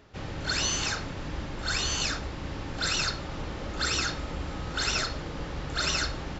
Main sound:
slide rail